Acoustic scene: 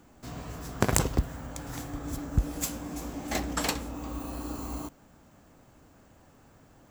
kitchen